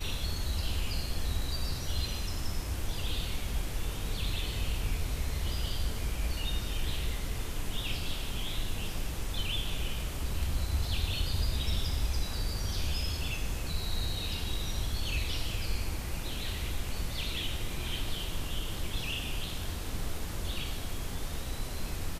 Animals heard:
Eastern Wood pewee, Red-eyed Vireo, Scarlet Tanager, Winter Wren